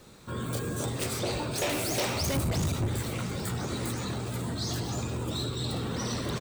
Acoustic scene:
residential area